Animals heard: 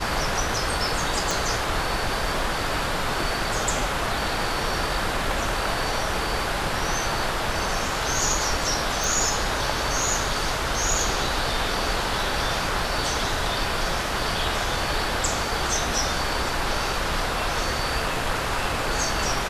Buff-throated Saltator, Rufous-capped Warbler